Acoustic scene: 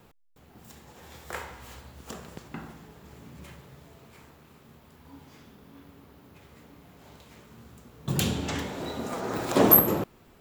elevator